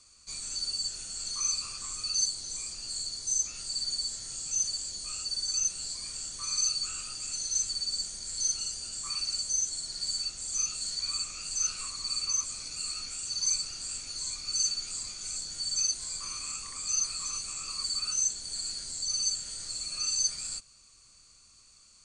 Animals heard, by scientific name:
Boana albomarginata